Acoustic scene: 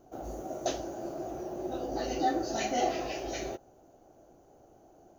park